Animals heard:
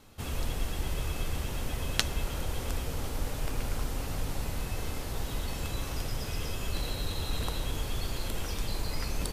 Red-breasted Nuthatch, White-breasted Nuthatch, Winter Wren